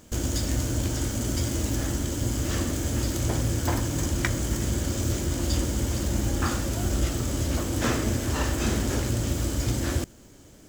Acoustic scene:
restaurant